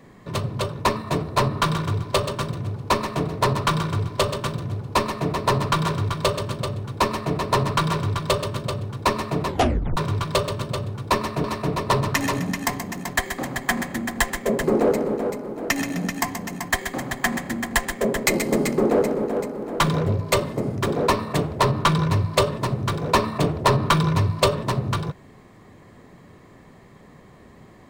Tokyo - Drum Loop 2
Made from recordings from a drum museum in Tokyo. It's two one bar loops with effects thrown at it. Done in 2009 so I've idea what I did but has resonators, delays, distortion etc and lots of compression. Starts off relatively straight forward, gets dubby. Recorded on a Zoom H4, mixed in Ableton Live. 117bpm